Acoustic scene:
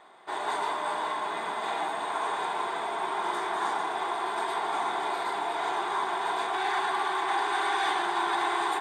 subway